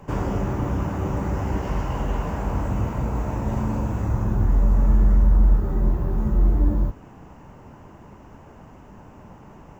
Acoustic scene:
residential area